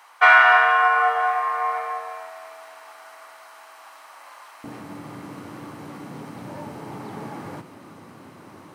Church Bell 02
Antique, Bell, Plate, Ringing